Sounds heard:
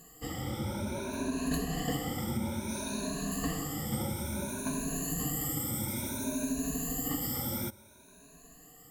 subway and metro and underground, rail transport, vehicle